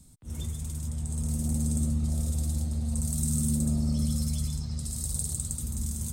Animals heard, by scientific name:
Platypedia minor